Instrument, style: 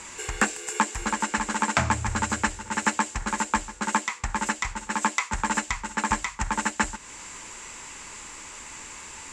drum kit, latin